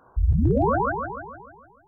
Strange wave
animation, beam, cartoon, film, game, laser, movie, science-fiction, video, warp, wave